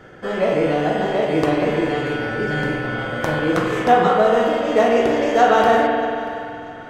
Carnatic varnam by Prasanna in Saveri raaga
Varnam is a compositional form of Carnatic music, rich in melodic nuances. This is a recording of a varnam, titled Sarasuda Ninne Kori, composed by Kotthavaasal Venkatrama Iyer in Saveri raaga, set to Adi taala. It is sung by Prasanna, a young Carnatic vocalist from Chennai, India.
music, carnatic, carnatic-varnam-dataset, iit-madras, varnam, compmusic